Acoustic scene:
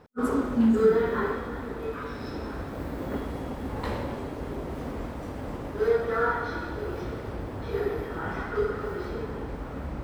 subway station